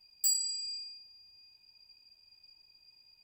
23rd chime on a mark tree with 23 chimes